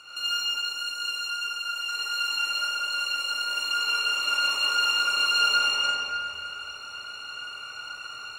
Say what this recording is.
violin arco vib F5
violin arco vibrato
arco, vibrato, violin